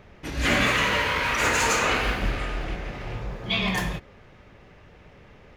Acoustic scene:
elevator